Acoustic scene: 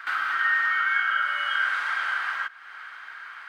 subway station